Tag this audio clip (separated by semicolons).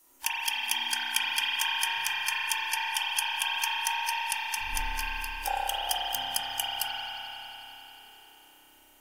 kitchen; OWI; timer